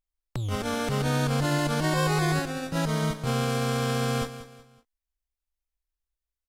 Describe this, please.
8-bit Game Over Sound/Tune
This is a sound made in Famitracker that could be used to indicate a game over.
8-bit, classic, fail, game, lose, over, retro